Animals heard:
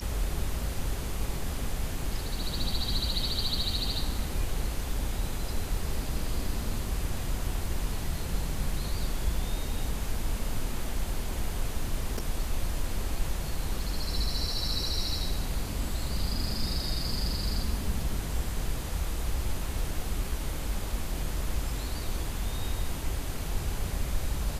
Eastern Wood pewee, Pine Warbler